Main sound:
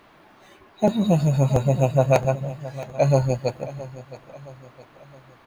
laughter